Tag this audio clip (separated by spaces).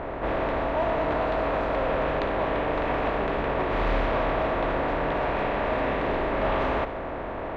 museum steps footsteps ambience british-museum voices field-recording atmosphere